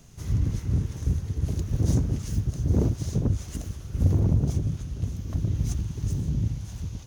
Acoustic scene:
residential area